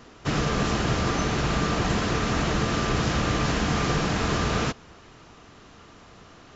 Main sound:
fan